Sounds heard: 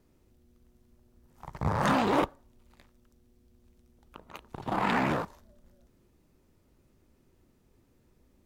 zipper (clothing), domestic sounds and home sounds